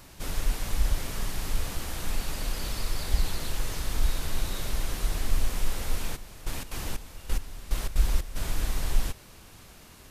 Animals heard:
Mountain Chickadee, Yellow-rumped Warbler